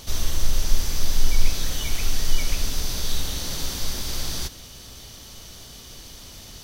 A classic deep woods, summer soundscate. The insects' droning seems to slow everything down as the high tempuratures bake the land. Every now and then you'll hear some bird calls in this recording. Towards the end, the insects temporarily stop and a goldfinch answers with his/her own call.
summer-woods, woods, field-recording, deep-woods, cicadas, summer, forest, sound-scape, insects, nature